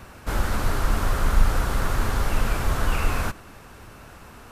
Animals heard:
American Robin